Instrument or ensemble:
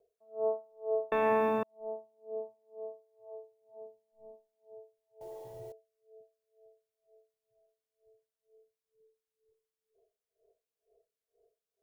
strumstick